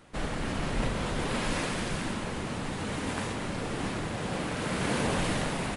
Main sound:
waves